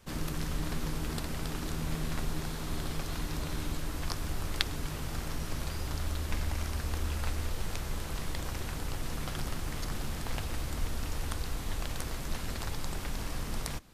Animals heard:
Black-throated Green Warbler